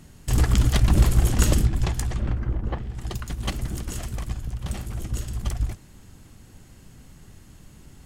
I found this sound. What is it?
Chain driven conveyor system loop. Made of bike chain, mechanics' crawler/creeper, and shaking/bouncing VHS tape.
Recorded with Zoom H5 with XY capsule & Oktava MC-012
conveyor, factory, industrial, loop, machinery, noise, plant, rollers